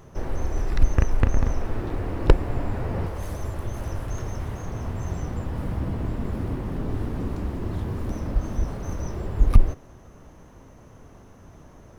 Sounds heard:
bird vocalization and bird call and bird song, bird, wild animals, animal